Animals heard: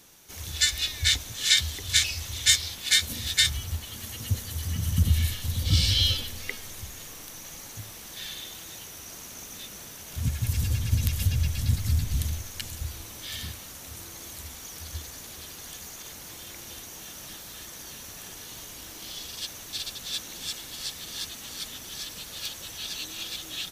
Egyptian Goose